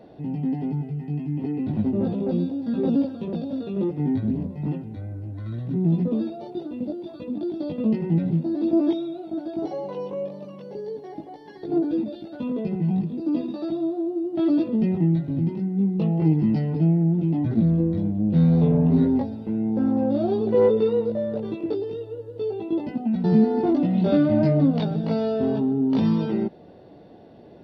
Guitar Jam 1 - Jump Alone
This is a quick piece I threw together. I did the solo and the rhythm in 2 separate recordings and then spliced them together. You can actually hear the time changes because I wasn't using a metronome, oops! Oh well it still sounds alright and as far as I know no one is giving me money for this so if you don't like it, tough. I used a Vox Tonelab LE on preset channel #25 ORANGE. My guitar is a Deluxe American Fender Stratocaster.
srv, guitar, jam, guitar-jam